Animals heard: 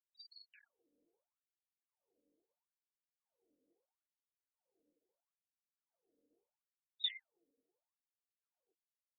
Eastern Wood pewee, Winter Wren